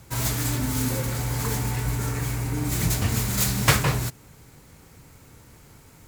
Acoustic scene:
cafe